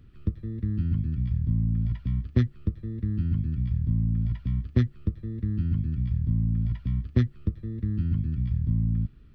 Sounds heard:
bass guitar, guitar, plucked string instrument, musical instrument, music